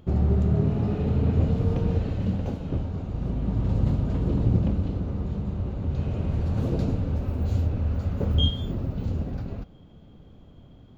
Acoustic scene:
bus